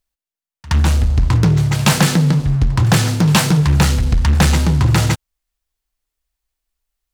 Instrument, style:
drum kit, pop